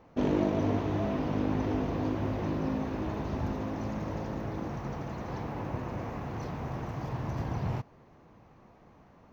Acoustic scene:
street